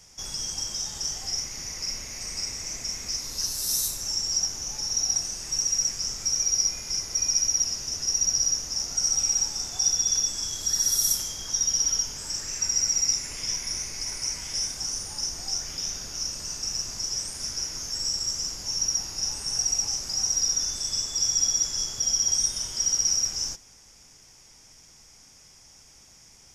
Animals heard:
Amazonian Grosbeak, Black-faced Antthrush, Buff-breasted Wren, Golden-crowned Spadebill, Plumbeous Antbird, Ringed Woodpecker, Ruddy Pigeon, Screaming Piha, Thrush-like Wren, unidentified bird